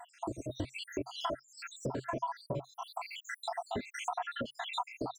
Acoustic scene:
cafe